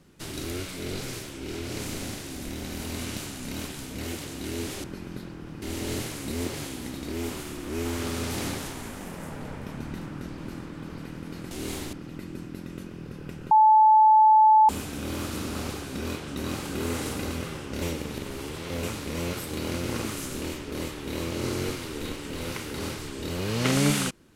07.05.2011: about 11.30. in the city park between Filaretow, Pamiatkowa, Dabrowki and Langiewicza streets. in the front of the Zmartwychwstania church.noise produced by the mower.